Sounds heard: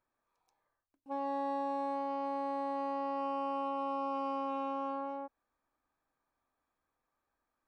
wind instrument and woodwind instrument, musical instrument, music